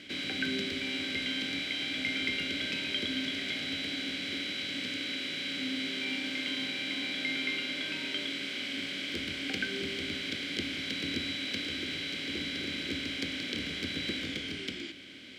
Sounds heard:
keyboard typing, phone ringing, vacuum cleaner